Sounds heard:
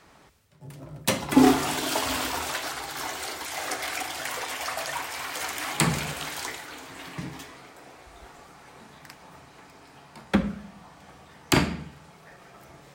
toilet flushing, wardrobe drawer open close